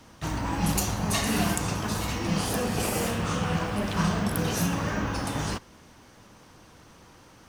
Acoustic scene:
restaurant